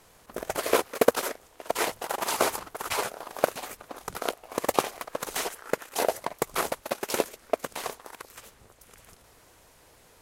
Walking in snow.
field-recording, footsteps, snow